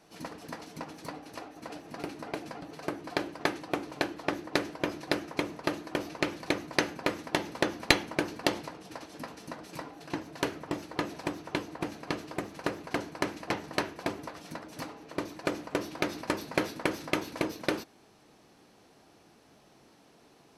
Billeter Klunz 50kg forging hot steel.